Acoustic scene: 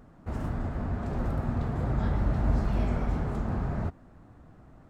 bus